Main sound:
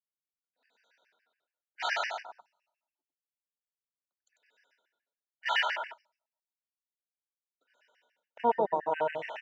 sigh